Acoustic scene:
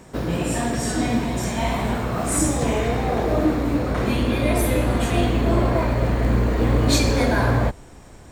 subway station